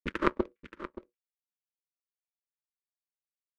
Crash of metal objects
chaotic, clatter, crash, objects